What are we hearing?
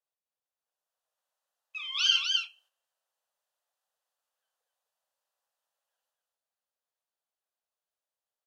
A stereo field-recording of a female Tawny Owl (Strix aluco) screeching.Edited for low end wind rumble. Zoom H2 front on-board mics & Dead Kitten.